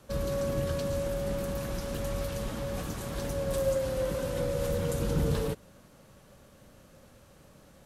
Tornado Sirens - Tulsa
Tornado sirens running on April 28, 2020 in Tulsa, Oklahoma. Recorded while standing under a carport. Started recording at the end of one cycle, some time passes and then multiple tornado sirens in succession begin to blare across the city.
disaster, nature, siren, storm, weather